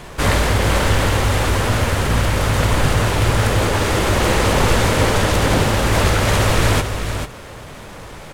03 Lanes Island Water 2 LowBoat 48 24
Ocean water crashing on rocks on the Maine coast. Low hum of fishing boat can be heard in the background.